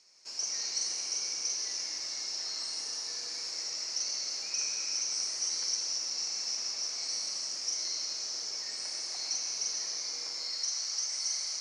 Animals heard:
Plain-winged Antshrike, Ruddy Quail-Dove, Spot-winged Antshrike, unidentified bird